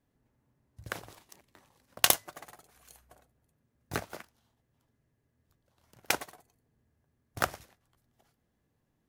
Cigarette Box, Lighter, pickup drop, glass
A set of cigarette box and a lighter that I pickup up and drop down from a glass surface.
Lighter, Up, Drop, Cigarette, Box, Pick